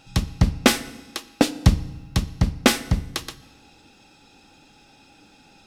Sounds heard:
drum kit, percussion, musical instrument, music